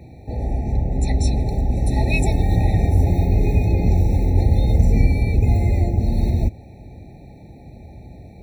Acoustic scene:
car